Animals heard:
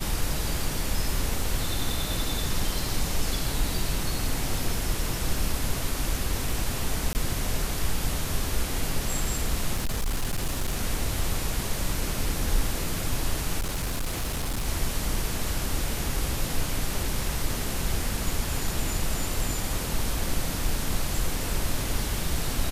Golden-crowned Kinglet, Northern Parula, Winter Wren